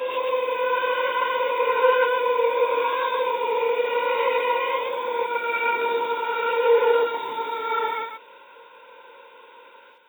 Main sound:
mosquito